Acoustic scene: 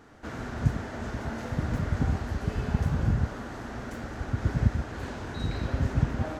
subway station